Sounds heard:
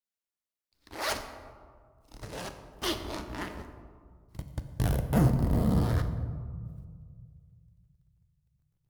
zipper (clothing), domestic sounds and home sounds